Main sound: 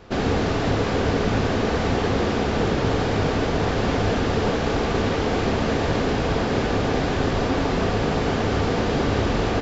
fan